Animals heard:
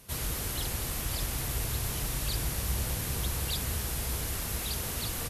House Finch